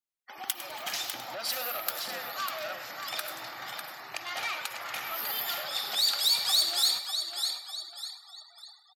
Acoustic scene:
park